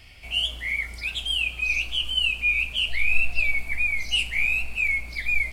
Hawaii birds and soft rain field recording
Some recordings of a particularly annoying bird in the early morning. I'm still working to identify the bird specifically and will update when I do.
birdsong, rainforest, soft-rain, hawaii, bird, field-recording, birds, nature, forest